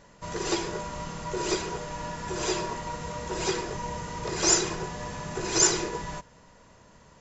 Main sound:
slide rail